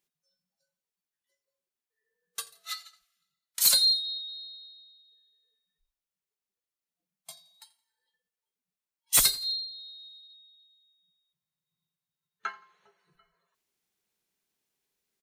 Sword Sounds 02
Scraping two kitchen knives together to get that classic "shing" sound. Some clanking sounds are also made when the knives touch together. Recorded on iPhone 6S and cleaned up in Adobe Audition.